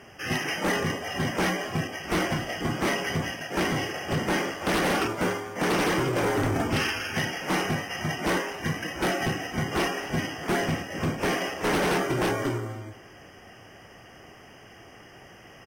REKiddrums4Elements
beat, dirty, drum, lofi, loop, percussion, roll